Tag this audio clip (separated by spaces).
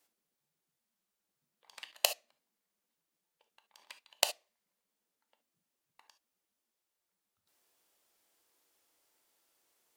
buttons clicks controller game keyboard playstation remote shoot xbox